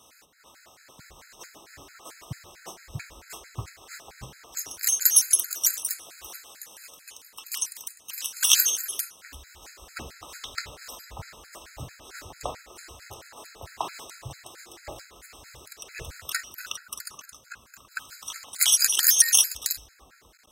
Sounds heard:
footsteps, keychain